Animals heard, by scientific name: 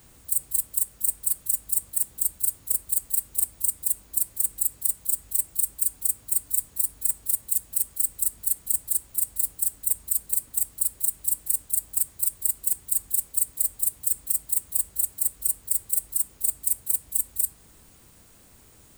Tettigonia hispanica